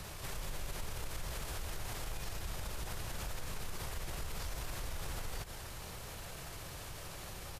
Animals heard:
Hermit Thrush